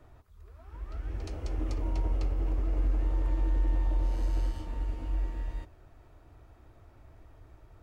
Hydraulic of wheelchair